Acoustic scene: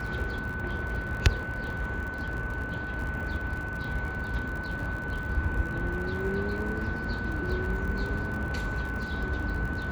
park